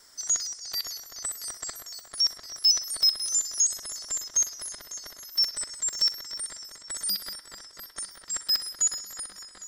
I found in this VSTi, if you change the program while a note is still playing it triggers a lot of interesting glitches.